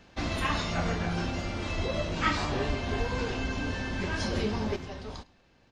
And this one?
athens restaurant
greek, restaurant, athens